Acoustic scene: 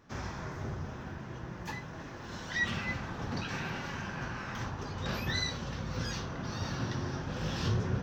bus